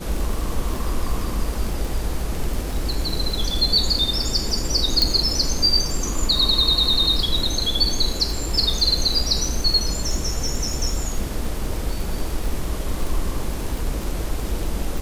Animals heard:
Black-throated Green Warbler, Hairy Woodpecker, Winter Wren, Yellow-rumped Warbler